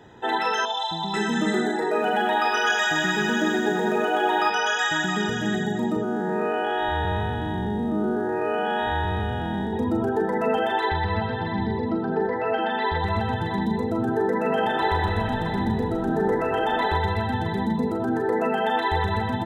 Like an old theatre organ, opening the show.
Made with Nlog PolySynth and B-step sequencer, recorded with Audio HiJack, edited with WavePad, all on a Mac Pro.